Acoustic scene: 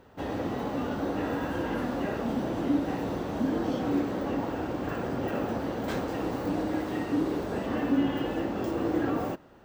subway station